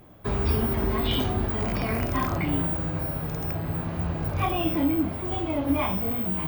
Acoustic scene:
bus